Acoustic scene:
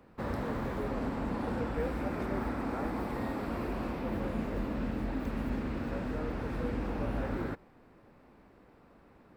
residential area